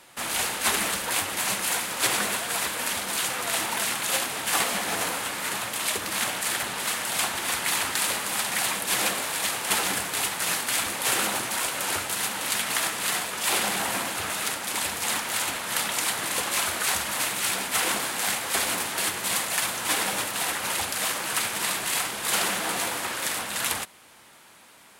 Recording of a running watermill, water running into a wooden gutter and a watermill wheel turning, creating a rhythm, or a percussive loop. Ambience. Recorded by Zoom H4n and normalized.